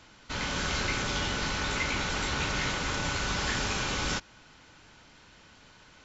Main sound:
pump